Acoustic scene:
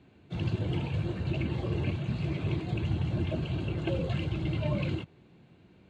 park